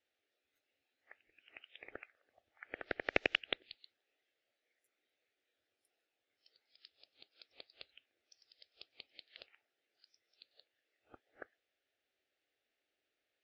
Bats in Highgate Wood
Bats, Field-recording, Nature